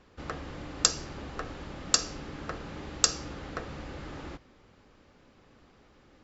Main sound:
valve